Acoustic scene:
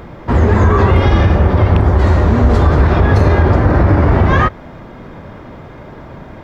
residential area